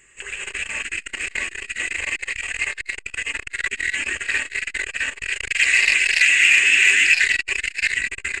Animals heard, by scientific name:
Boana bischoffi, Boana faber, Leptodactylus latrans, Sphaenorhynchus surdus